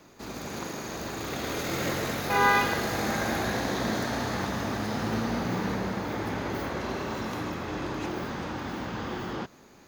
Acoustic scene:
street